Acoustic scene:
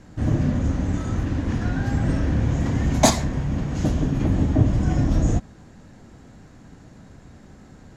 bus